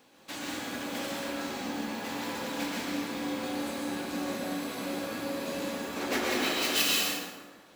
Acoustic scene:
cafe